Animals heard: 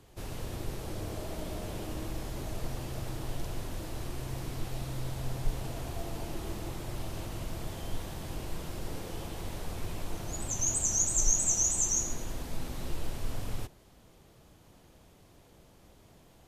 Black-and-white Warbler